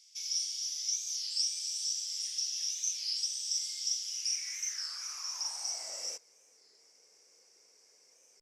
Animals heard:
Buff-breasted Wren, Hauxwell's Thrush